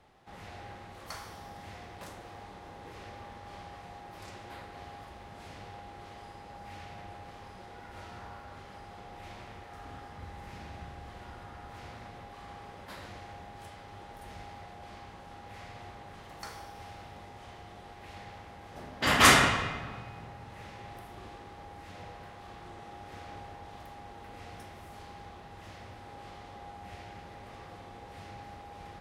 The Crossley Gas Engine turning down
Sound from the Crossley Gas Engine while turning down. The engine is located at the Kelham Island Museum in Sheffield. Recorded on May 27, 2018, with a Zoom H1 Handy Recorder.
industrial, engine, gas